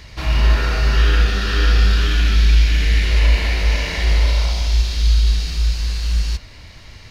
Inspired by amliebsch's "voice from hell" sound, I decided to take a crack at making something similar. This was made with my own voice. If you want to know what it's saying, it's:
To invoke the hive-mind representing chaos.
Invoking the feeling of chaos.
With out order.
The Nezperdian hive-mind of chaos. Zalgo.
He who Waits Behind The Wall.
ZALGO!
Just slowed and pitched down immensely and then with some added reverb to give it the creepy effects that I wanted to. I think it would make a really great ambiance to a creepy horror scene in some creepy abandoned....wherever you would expect to hear these kinds of sounds.
Credits to amliebsch for giving me the idea!